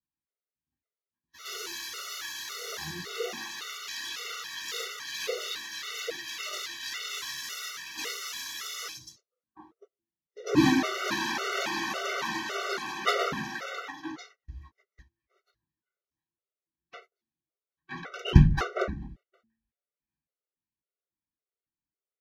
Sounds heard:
door open close, running water, toilet flushing